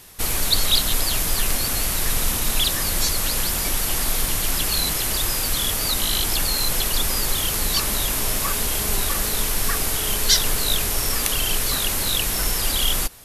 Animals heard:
Erckel's Francolin, Eurasian Skylark, Hawaii Amakihi